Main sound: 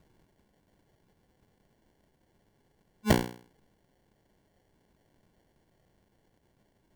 cough